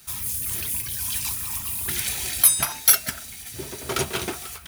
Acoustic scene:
kitchen